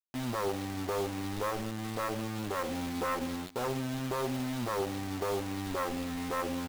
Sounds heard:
singing, human voice